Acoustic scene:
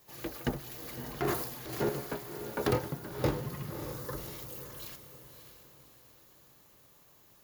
kitchen